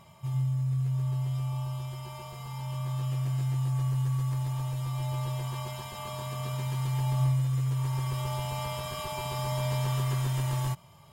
Horror sound rise
monster, sfx, video, games, sci-fi, evil, rise, fx, move, horror, effect, sound